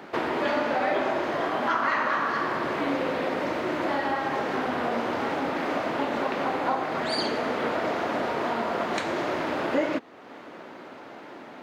importanne hotel ambience dubrovnik 050516
05.05.2016: recorded at around 18.00 p.m. in Dubrovnik/Lapad district (Croatia). The ambience in front of Importanne Hotel on Cardinala Sepinca street: sounds of birds, voices of tourists.
hotel, Lapad, birds, fieldrecording, tourists, ambience, Croatia, voices